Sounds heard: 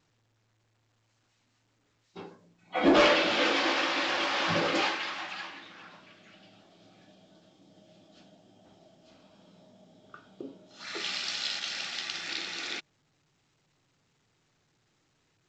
running water, toilet flushing